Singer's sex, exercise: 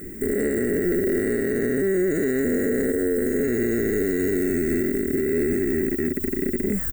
female, arpeggios